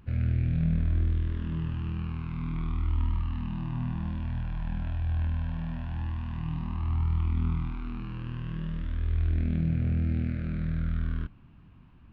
Saber humming
A pure synthetic loop made from a sine.sawtooth VCO. This a crossfaded infinite loop I use as a humming background in my S.W. LightSaber replicas. Rich in bass & ring-phased choruses.
saber, bass, electronic, humming, sabrolaser, loop, lightsaber